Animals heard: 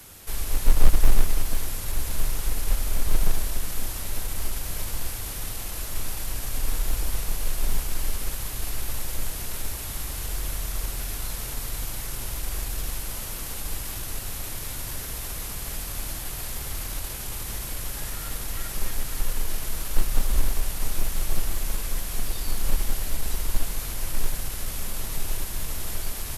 Erckel's Francolin, Hawaii Amakihi